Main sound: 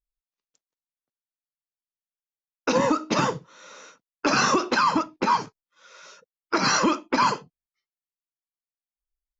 cough